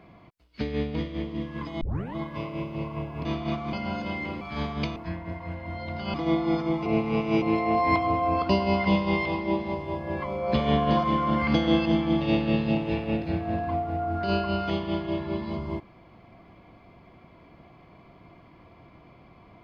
loop and meander
a little guitar loop I improvised